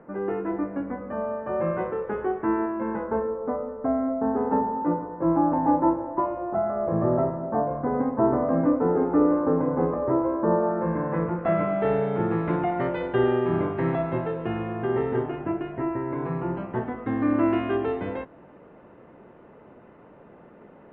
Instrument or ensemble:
solo piano